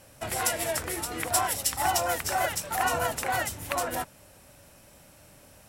Marcha estudiantil 14 julio - 08 guanacos zorrillos y pirotecnia
llegan los guanacos y zorrillos
y suenan rejas para barricadas
pirotecnia aplaudida.
Avanzar, avanzar, por la calle principal.
educacion, exterior, people, pirotecnia